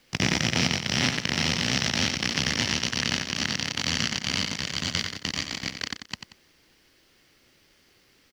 Creepy Shoe Sound
creepy, shoe